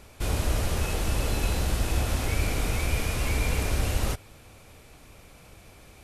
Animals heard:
Tufted Titmouse